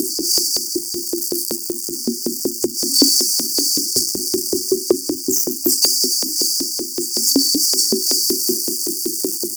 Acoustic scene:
elevator